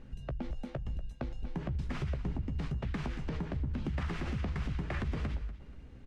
hip hop 8
sample sound loops
beat, dance, disko, Dj, hip, hop, lied, loop, rap, RB, sample, song, sound